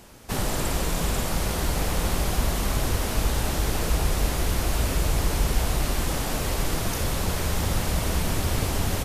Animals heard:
Mountain Chickadee